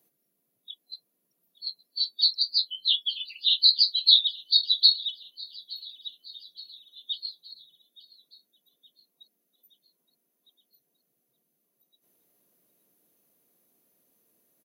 Sparse birdsong, evening, sagebrush plateau of northern New Mexico.
bird, birds, birdsong, field-recording, nature, wildlife